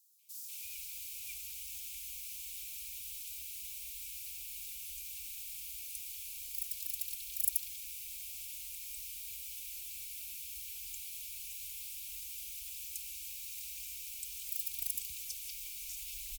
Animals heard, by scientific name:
Barbitistes yersini